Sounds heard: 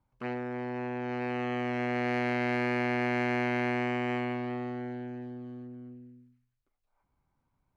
wind instrument and woodwind instrument, musical instrument, music